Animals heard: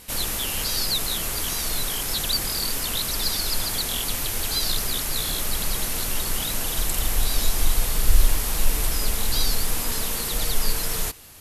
Eurasian Skylark, Hawaii Amakihi